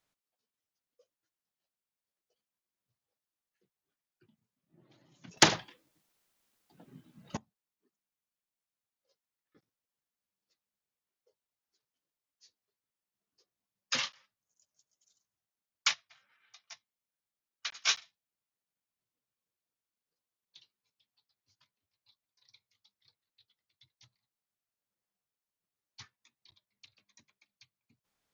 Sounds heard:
keyboard typing, wardrobe drawer open close